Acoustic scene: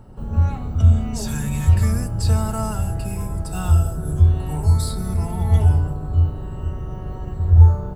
car